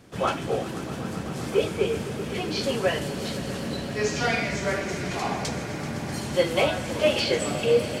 London Underground- train at Finchley Road
A tube train arrives at a station. Opens its doors, 'this station is...next station...' announcements, 'mind the gap', announcements from in the station, another train departing, doors closing. Recorded 19th Feb 2015 with 4th-gen iPod touch. Edited with Audacity.